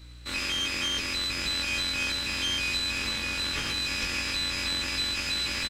AT&T Cordless Phone off Charger motionless 1700 KHZ
Electro-magnetic interference from an AT&T; cordless phone handset CL82301 when held near the internal Ferrite antenna on the back right of a 13-year-old boombox at 1700 KHZ in the AM broadcast band. Recorded with Goldwave from line-in. You hear a series of beeps shifting between one of 3 tones. These are the fastest and highest pitched standby tones I've come across with this phone. The higher AM frequency picks up an extra buzz not there at lower frequencies.
noise, am-radio, radio-interference, t, beep, hum, sequence-of-tones, electro-magnetic, EMI, EMF, electronic, digital, lo-fi, cordless-phone, buzz, pulse, tone, interference, glitch